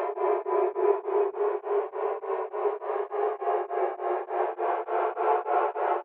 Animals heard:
Downy Woodpecker